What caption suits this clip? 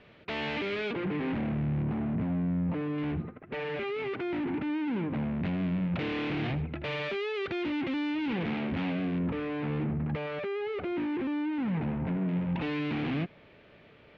blues.loop03.distort
a few looping blues bars played on Ibanez electric guitar>KorgAX30G>iRiver iHP120 /unos cuantos compases de blues tocados en una guitarra electrica con distorsion
distortion, electric-guitar, musical-instruments, blues